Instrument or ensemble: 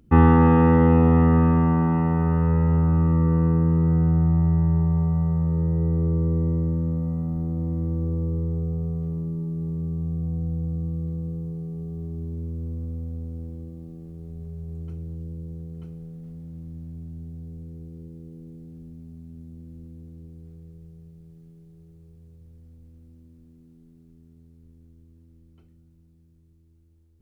grand piano